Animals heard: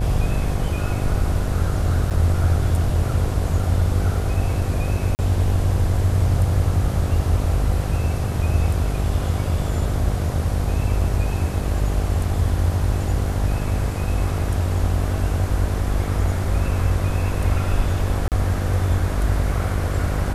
American Crow, Tufted Titmouse